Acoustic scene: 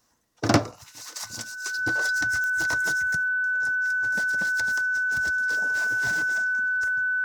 kitchen